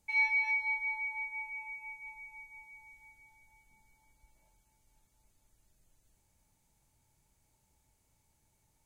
bell hotel service desk
service, bell, hotel, desk